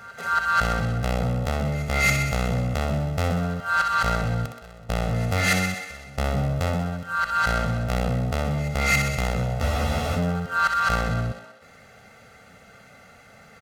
Two measures of squelchy acid bass with piercing synth chords. Created in LMMS, further effects applied in Audacity with Valhalla Supermassive. 140 bpm, A flat Hungarian minor.
303, acid, bass, synth